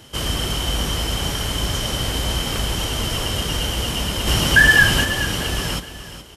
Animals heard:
Long-tailed Manakin